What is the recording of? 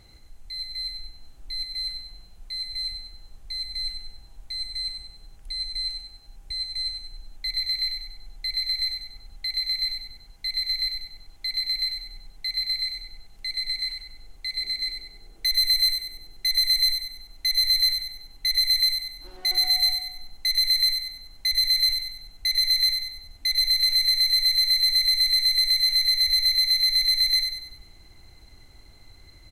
Sound taken from an old alarm clock.